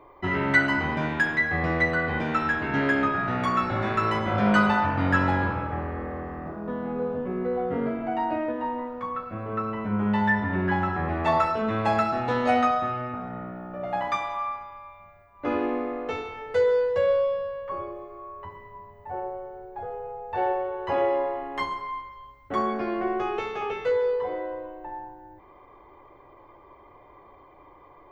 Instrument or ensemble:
solo piano